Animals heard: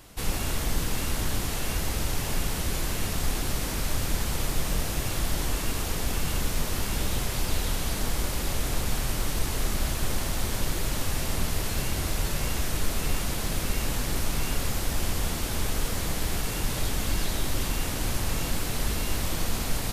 Common Yellowthroat, Red-breasted Nuthatch